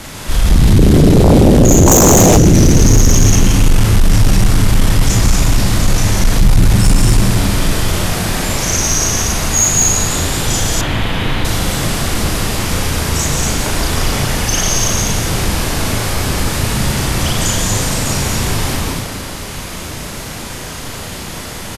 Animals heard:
House Wren, Rufous-tailed Hummingbird